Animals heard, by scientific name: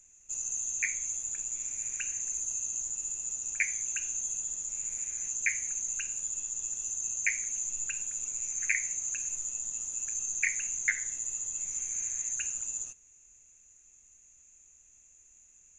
Leptodactylus podicipinus, Pithecopus azureus